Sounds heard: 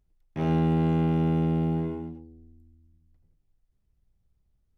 bowed string instrument, musical instrument, music